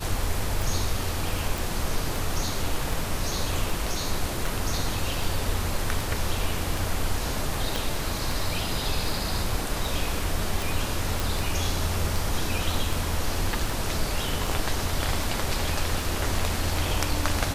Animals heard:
Least Flycatcher, Pine Warbler, Red-eyed Vireo